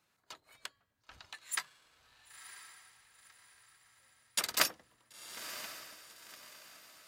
gate OpenClose
Wooden fence gate closing and latching. Recorded with DR-07X
closing, wooden, gate, close, latch, door